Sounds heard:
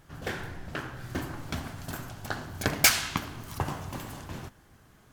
run